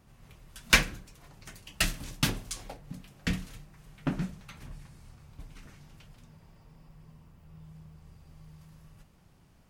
Open ladder, climb the ladder, down the ladder, close ladder.